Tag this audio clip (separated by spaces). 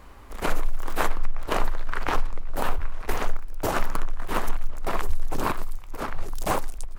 Fast Gate Gravel Lackadaisical Walk